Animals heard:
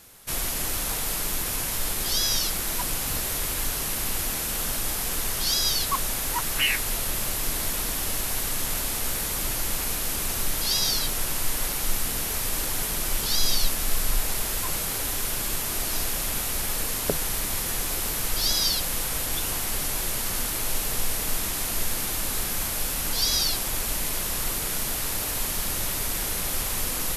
Chinese Hwamei, Hawaii Amakihi